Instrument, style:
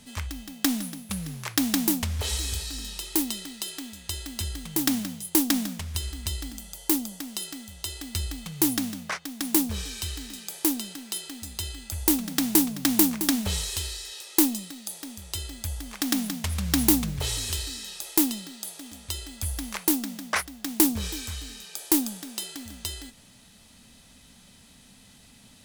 drum kit, afrocuban